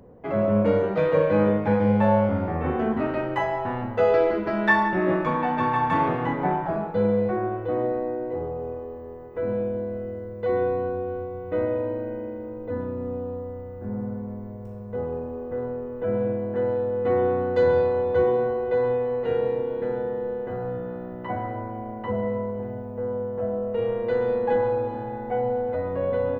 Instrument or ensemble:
solo piano